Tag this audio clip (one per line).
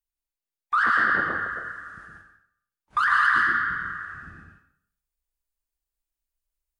car
sound
Lock